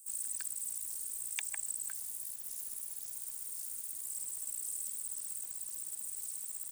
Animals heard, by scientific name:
Tettigonia viridissima